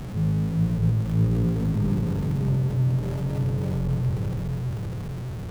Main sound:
crying